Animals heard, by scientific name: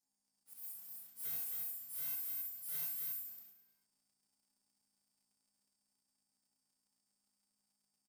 Barbitistes ocskayi